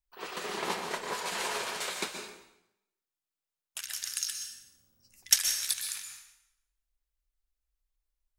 Toys Legos Shaken-Dropped by-JGrimm
Shaking a Lego Set box. Then dropping Legos and handling them.
RECORDED using AT4033 Mic in Adobe Audition 3 and then edited and cleaned up. Normalized to -.1
play, legos, shake, drop, toys, lego